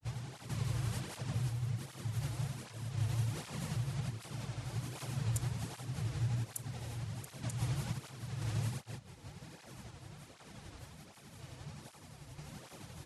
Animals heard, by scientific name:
Tylopsis lilifolia